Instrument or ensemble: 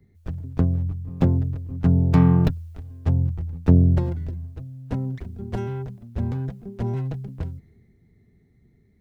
acoustic guitar